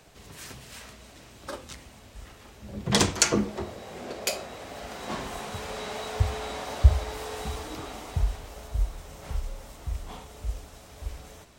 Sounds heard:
door open close, footsteps, light switch, vacuum cleaner